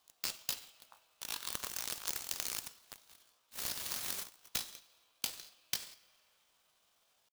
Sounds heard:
domestic sounds and home sounds